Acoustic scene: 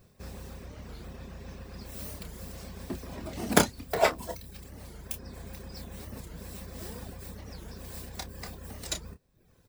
car